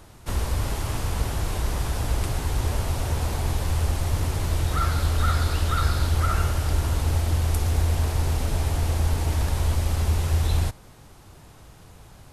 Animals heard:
American Crow, Gray Catbird